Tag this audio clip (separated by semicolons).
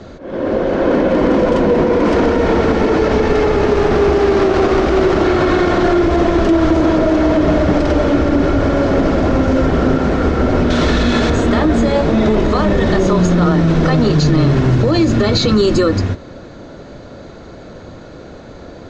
Locomotive; Metro; Moscow; Subway; train; Transport; Transportation; Travel; underground